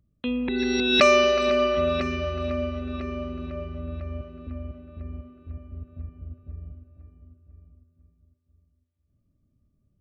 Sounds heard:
guitar, plucked string instrument, musical instrument, music